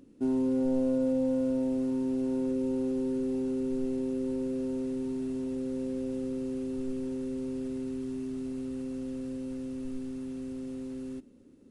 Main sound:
piano